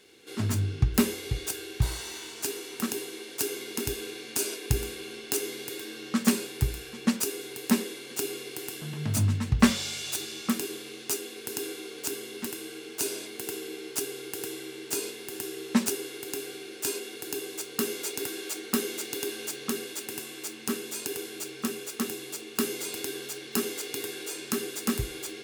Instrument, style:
drum kit, jazz